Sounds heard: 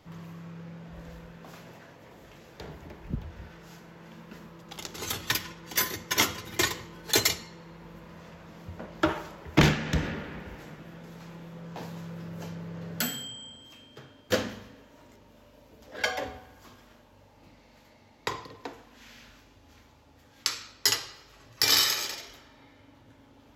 cutlery dishes, footsteps, microwave